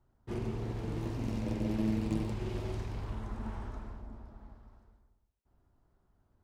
Harley Davidson XLCH 1974 1
Harley Davidson XLCH 1974, 1000 cc, during riding recorded with Røde NTG3 and Zoom H4n. Recording: August 2019, Belgium, Europe.
1974, Harley-Davidson, Motorcycle